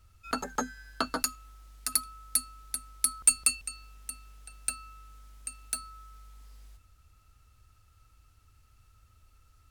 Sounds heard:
dishes and pots and pans, glass, domestic sounds and home sounds